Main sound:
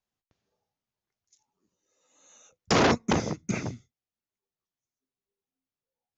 cough